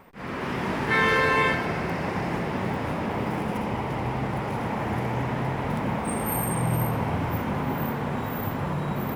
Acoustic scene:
street